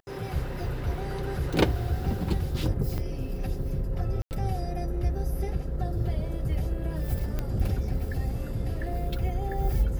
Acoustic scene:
car